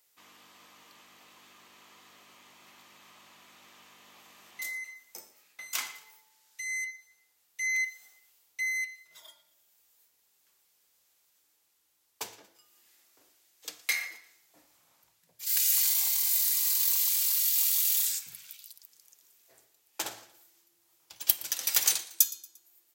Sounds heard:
cutlery dishes, microwave, running water